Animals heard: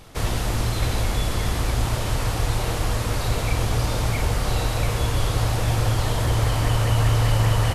Black-capped Chickadee, Gray Catbird, Northern Cardinal